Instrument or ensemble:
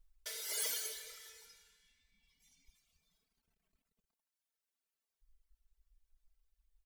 hi-hat cymbal